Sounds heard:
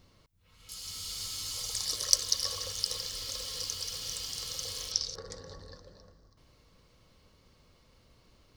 water tap and faucet, liquid, domestic sounds and home sounds